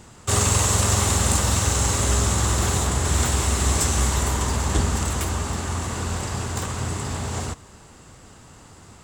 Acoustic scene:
street